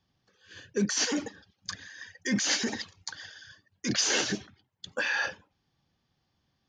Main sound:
sneeze